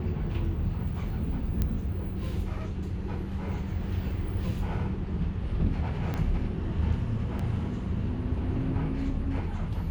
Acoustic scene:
bus